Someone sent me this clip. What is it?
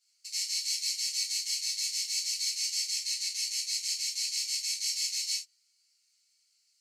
Animal Cicada Solo Loop
Sound of a single cicada (Close Recording // Loop).
Gears: Zoom H5
animal, nature